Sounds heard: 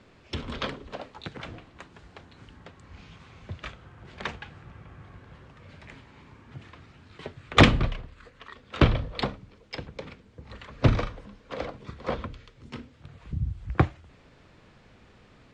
footsteps, window open close